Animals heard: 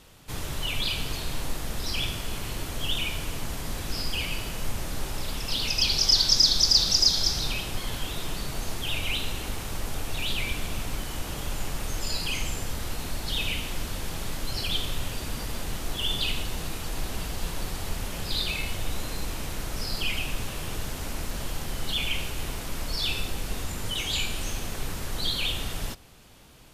Black-throated Green Warbler, Blackburnian Warbler, Eastern Wood pewee, Ovenbird, Red-eyed Vireo